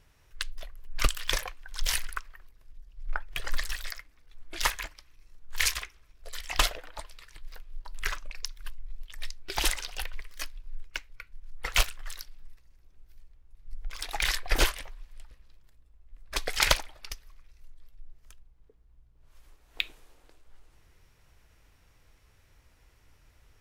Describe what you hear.
water spritzer bottle handling water slosh
bottle, handling, water